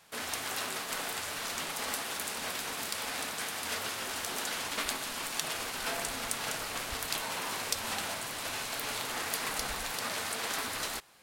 Rain, sheet roof
Field recording of the rain outside my house under a sheet roof with a Zoom H4n Pro. I equalized cutting the low frequencies.
In the foreground is a water stream hitting a concrete sidewalk and the sheet roof, and in the background some birds singing occasionally.
12 seconds of silence escaped me at the end.
weather, rain, field-recording, ambience